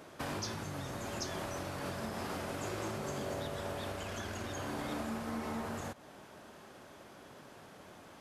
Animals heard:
Yellow Warbler